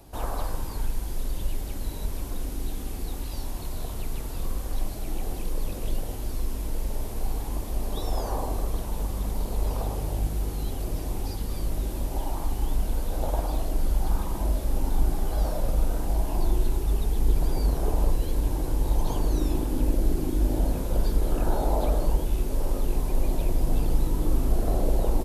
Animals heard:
Eurasian Skylark, Hawaii Amakihi